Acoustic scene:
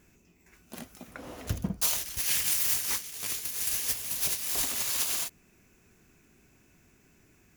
kitchen